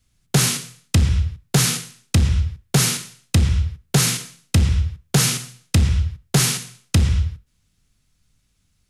Drums kick Snare
Drums, Snare